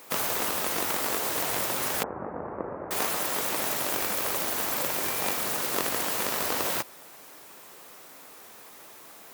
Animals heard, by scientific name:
Chorthippus apricarius